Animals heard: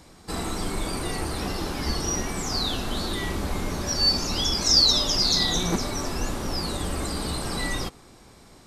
Rufous-collared Sparrow, Yellow-faced Grassquit